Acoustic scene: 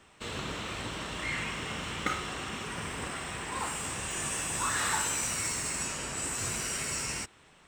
residential area